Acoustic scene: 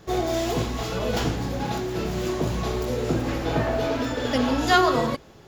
cafe